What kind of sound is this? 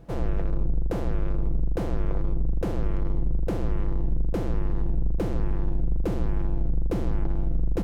A set of 64 distorted kicks with gradually lowered equalizer frequency. Even harder distorted than the previous set. The kick is only generated with SonicCharge MicroTonic. Good for oldskool hardstyle, nustyle hardstyle, jumpstyle and hardcore.
dark, distortion, eq, gabber, hard, hardcore, hardstyle, jumpstyle, kicks, nustyle, phatt